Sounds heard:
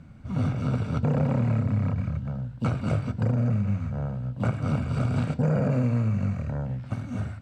growling, dog, domestic animals and pets, animal